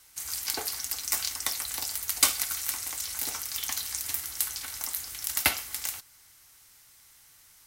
Fried egg
An egg being fried